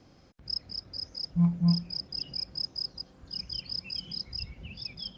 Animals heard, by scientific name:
Gryllus campestris